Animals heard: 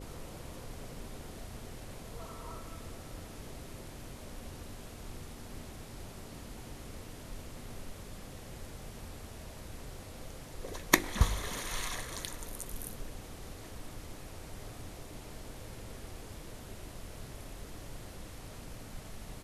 Canada Goose